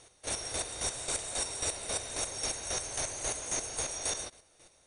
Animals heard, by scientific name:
Boana albomarginata